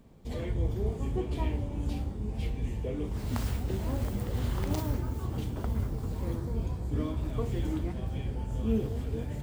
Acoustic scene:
crowded indoor